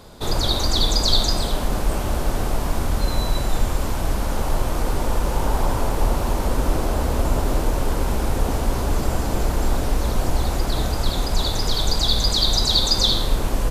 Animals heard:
Black-capped Chickadee, Ovenbird